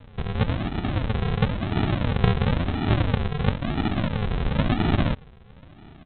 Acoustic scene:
street